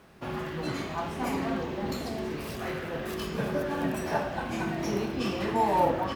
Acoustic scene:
crowded indoor